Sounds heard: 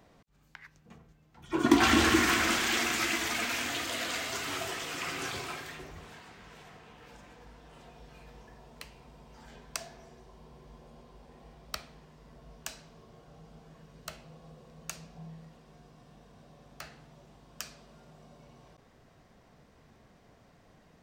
light switch, toilet flushing